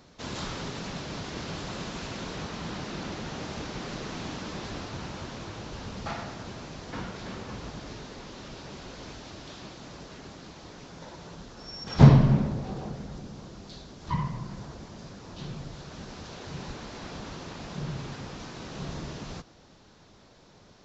Tapping the door on the wind
Horror sound of tapping and clanging doors at the wind. Can be useful for any horror movie.
abstract, ambient, art, atmospheric, clanging, dark, deep, disturbing, drama, dramatic, fear, ghosts, haunting, horror, mystery, open, patter, scary, sinister, slap, suspense, tapping, tension, terror, threat, wind